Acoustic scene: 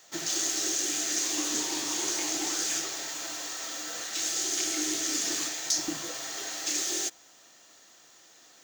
restroom